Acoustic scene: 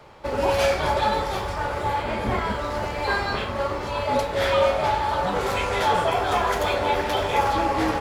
crowded indoor